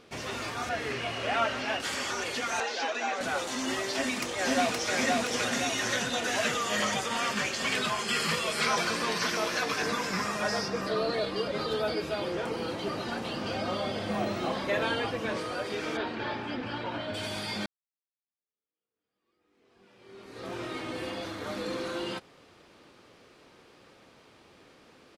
Turkish busineses Danforth Avenue Toronto
Recorded with a Roland R05 and accessory microphone as I walked along Danforth Avenue, west of Greenwood Avenue in Toronto. Walking past several Turkish businesses, soon after nightfall during Ramadan.
Canada, field-recording, night-fall, Ramadan, Toronto, Turkish-market